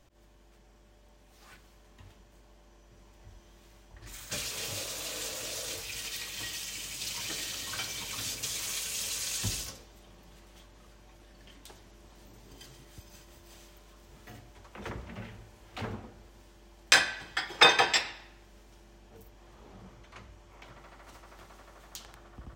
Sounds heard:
cutlery dishes, running water, wardrobe drawer open close